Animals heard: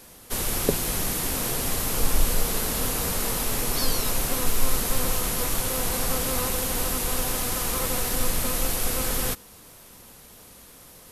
Hawaii Amakihi